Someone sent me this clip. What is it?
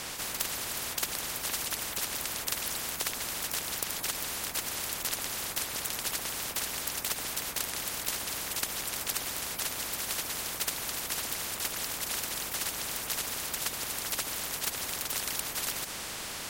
Footsteps, Muddy, D
Raw audio of footsteps in some squelchy mud.
An example of how you might credit is by putting this in the description/credits:
foot, footstep, footsteps, mud, muddy, squelch, squidgy, step, steps, watery